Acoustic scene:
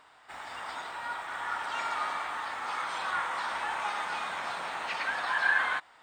residential area